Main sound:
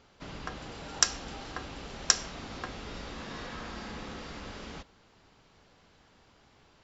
valve